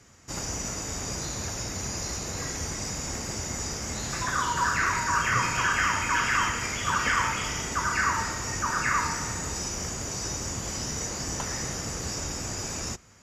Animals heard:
Black-faced Antthrush, Pygmy Antwren, Thrush-like Wren